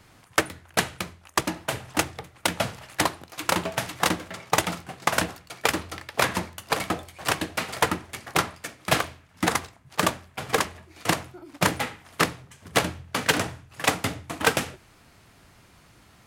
Ecole Olivier Métra, Paris. Field recordings made within the school grounds. Pupils tap the tables with their pencil cases.